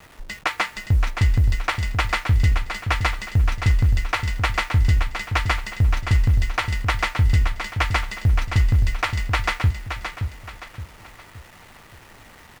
abstract-electrofunkbreakbeats 098bpm-handboy
this pack contain some electrofunk breakbeats sequenced with various drum machines, further processing in editor, tempo (labeled with the file-name) range from 70 to 178 bpm, (acidized wave files)
hiphop, soundesign, heavy, experiment, chill, club, percussion, hard, distorsion, abstract, programmed, processed, dj, downbeat, slow, electro, dontempo, reverb, filter